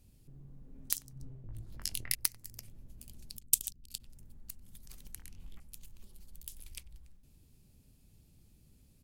Golpe, madera, caer
caer, madera, Golpe